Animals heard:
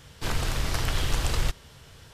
Red-eyed Vireo